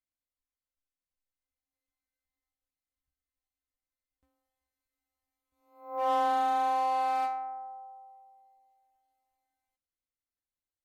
getting feedback from something, not sure what.